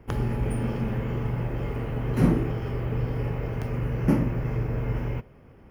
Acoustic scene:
elevator